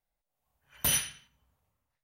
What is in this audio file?
Sound of a metal bang with a high pitch. Can be used for a factory or industrial environment or a sound effect.